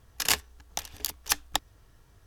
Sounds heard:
camera, mechanisms